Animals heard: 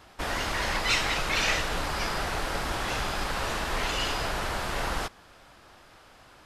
Rufous-capped Warbler